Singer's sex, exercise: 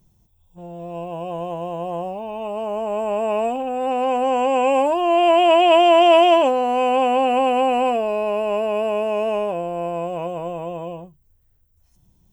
male, arpeggios